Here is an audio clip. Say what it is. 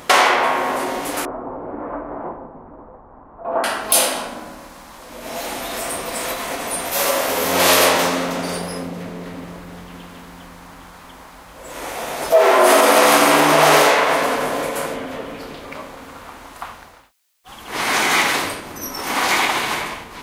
Squeaky metal bin recorded outside our hostel in Metz.
Recorded with Tascam DR05.